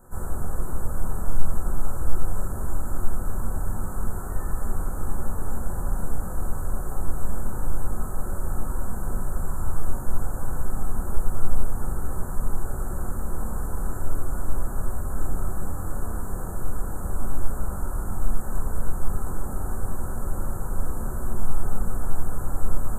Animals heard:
Hermit Thrush, Ovenbird, Red-eyed Vireo